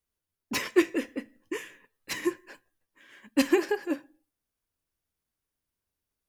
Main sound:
laughter